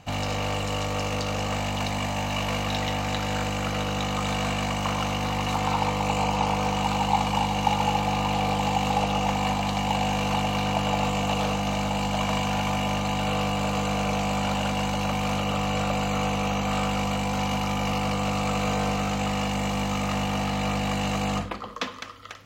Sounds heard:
coffee machine